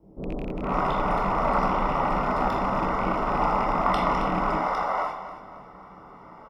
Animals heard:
Red-eyed Vireo